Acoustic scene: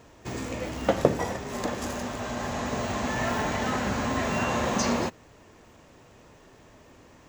crowded indoor